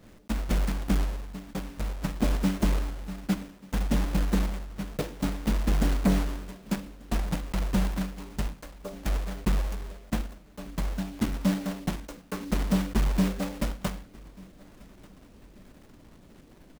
Djembe Improvs Jan 2019
A djembe played by myself improvisationally. Sound has been modified by myself.